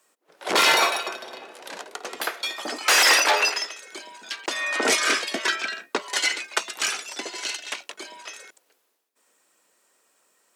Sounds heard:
shatter, glass